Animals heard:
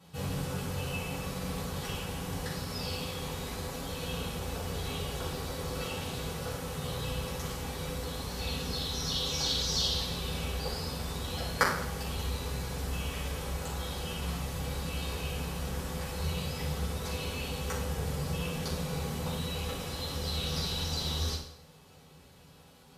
Eastern Wood pewee, Ovenbird, Red-eyed Vireo